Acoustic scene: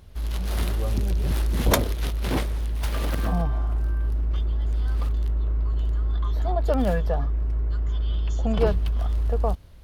car